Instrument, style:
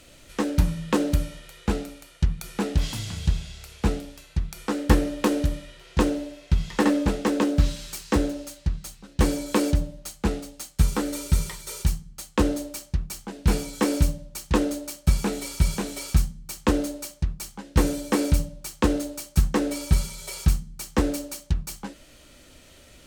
drum kit, rock